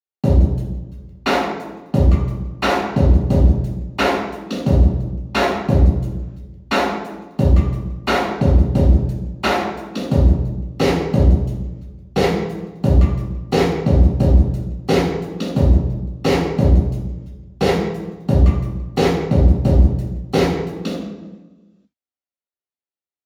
HD Loop with compressor maximiser BPM 176.2